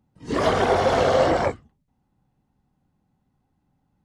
A monster roaring.
Source material recorded with either a RØDE Nt-2A or AKG D5S.